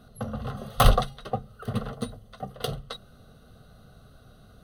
Door Closes Fast
Door being closed quickly.